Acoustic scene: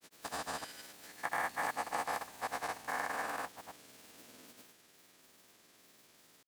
kitchen